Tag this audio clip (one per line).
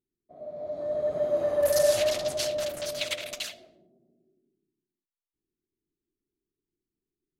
fantasy
mechanism
portal
sci-fi
sparks
transporter